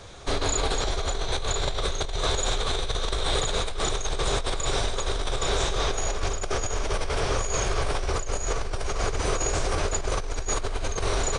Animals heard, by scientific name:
Boana faber